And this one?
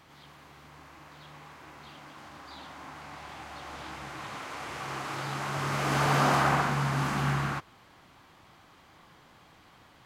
country village backyard or front yard driveway courtyard air tone birds passing cars and horse and distant voices +loud big truck pass end
air, backyard, country, courtyard, front, tone, town, village, yard